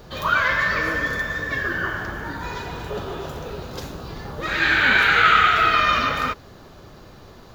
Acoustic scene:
park